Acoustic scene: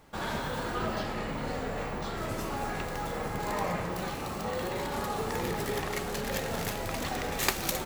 cafe